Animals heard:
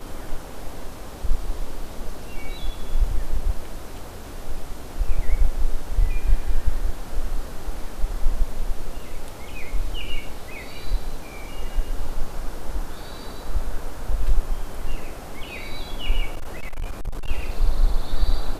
American Robin, Hermit Thrush, Pine Warbler, Wood Thrush